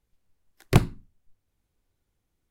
Book Drop - 2
Dropping a book